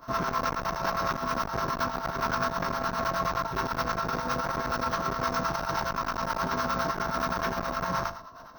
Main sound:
slide rail